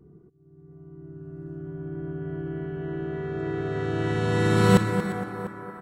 This is a riser made from a strum of an acoustic guitar, reversed, Reverb, and a low pass echo.
Have fun :)